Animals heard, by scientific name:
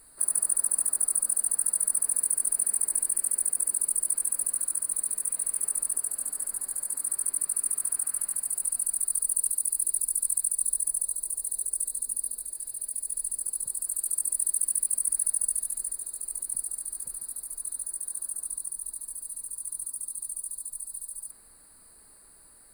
Tettigonia viridissima